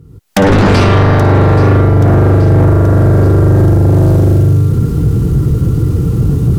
Acoustic Japan Guitar FG-151. G.
March 2018.
Recording equipment: Shure SM57 mic, Digilab SMP100 preamp, Roland QUAD-CAPTURE interface. Equalized by Logic Pro X.
Acoustic Japan Guitar FG-151.
Acoustic, chord, G